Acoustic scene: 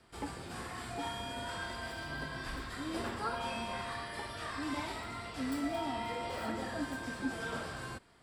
cafe